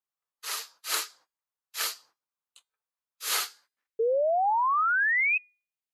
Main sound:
sniff